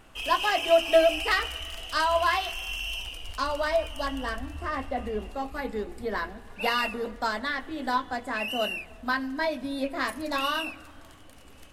November demonstrations, Bangkok, Thailand
Political speech of the opposition party at the Democracy Monument. Demonstrations of November 2013 in Bangkok.
Recorded the 01/12/2013, at 8:30 am.
anti-governmental, democracy-monument, demonstration, opposition, party, political, protest, speech